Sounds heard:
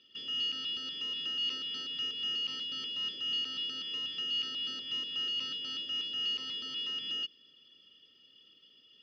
alarm